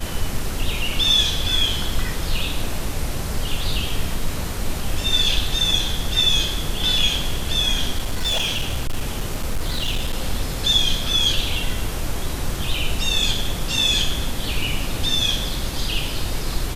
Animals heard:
Blue Jay, Red-eyed Vireo